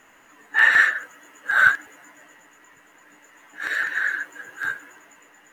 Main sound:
sigh